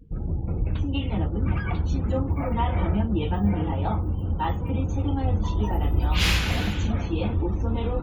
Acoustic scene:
bus